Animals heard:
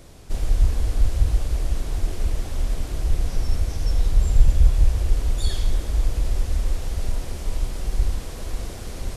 Northern Flicker, Song Sparrow